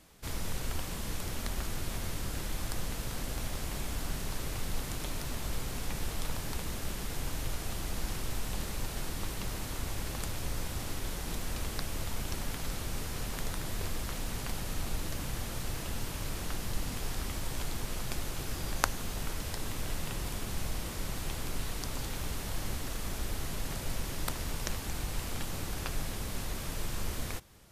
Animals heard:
Black-throated Green Warbler